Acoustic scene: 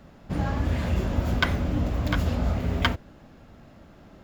restaurant